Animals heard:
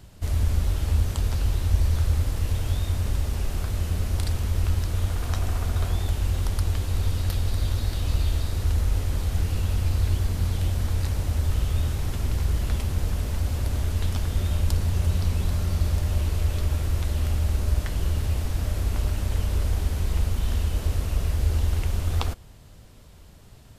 Downy Woodpecker, Ovenbird, Red-eyed Vireo, Yellow-bellied Flycatcher